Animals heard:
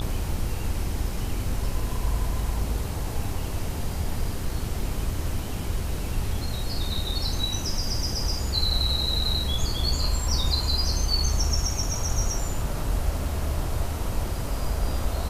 Black-throated Green Warbler, Hairy Woodpecker, Winter Wren